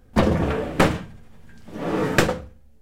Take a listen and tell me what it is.
Moving something heavy by hand. Recorded with Edirol R-1 & Sennheiser ME66.
bassy, heavy, push, pushing, pulling, squeaks, pulled, pushed, motion, movement, pull, load, squeaky, moving, loaded